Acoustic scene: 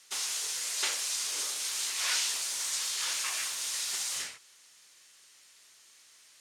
restroom